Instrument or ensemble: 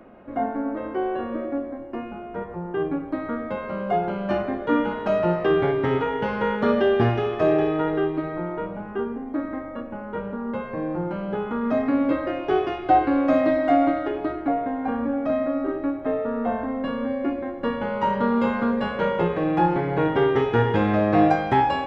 solo piano